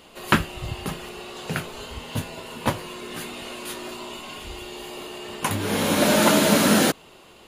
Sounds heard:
footsteps, vacuum cleaner